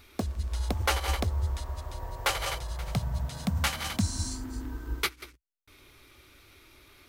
DnB Shifter Beat
A beat made in Logic Pro 9 using Apple Loops (DnB loops) and a bunch of effects and other fun stuff, Enjoy!